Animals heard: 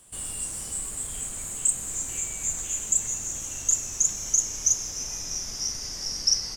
Black-faced Antthrush, Dusky-capped Greenlet, Gray Antbird, Hauxwell's Thrush